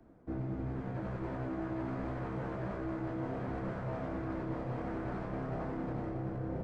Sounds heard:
musical instrument, music